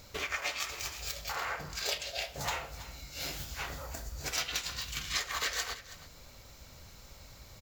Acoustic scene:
restroom